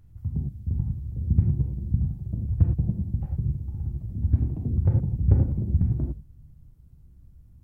rolling an apple in a hollowed out pumpkin; recorded with a Zoom H2 to Mac/HD